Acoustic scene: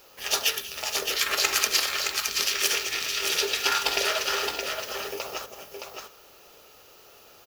restroom